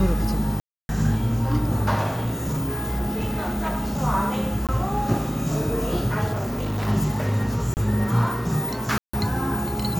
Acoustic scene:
cafe